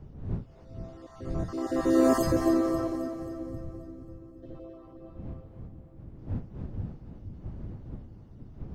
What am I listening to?
Corporate Rise-and-Hit 01
Corporate Rise-and-Hit logo sound.
corporate, logo, rise-and-hit